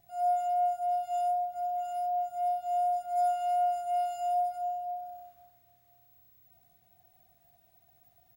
rim of wine glass played, root note F, stereo, recorded with Zoom H4n